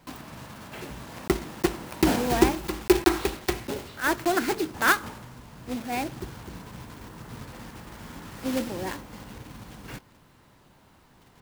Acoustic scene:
cafe